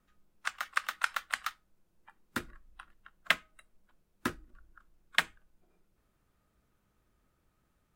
Typewriter typing test (typewriter turned off)
Typing sounds from my IBM Electric Typewriter Model 85 (the model 65 and 95 use the same keyboard module and will sound the same) with the typewriter turned off. I flip both power switches as well as push several non-keyboard buttons before I begin typing. This typewriter uses capacative buckling switches (model F) but with a keyboard assembly more similar to the membrane buckling spring keyboard (model M.)
keyboard, keystroke, mechanical, typewriter, typing, vintage